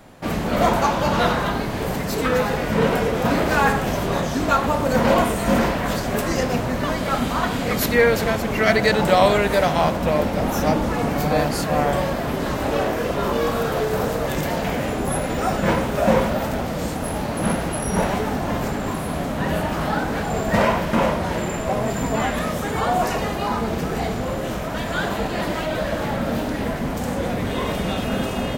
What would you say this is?
This recording was made 12 years ago, in 2008, so I may be wrong, but I believe it was recorded in Times Square.